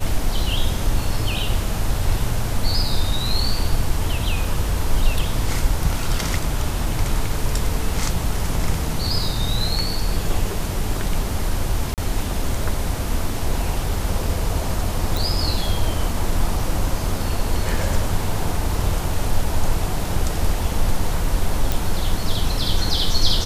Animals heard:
Black-throated Green Warbler, Eastern Wood pewee, Ovenbird, Red-eyed Vireo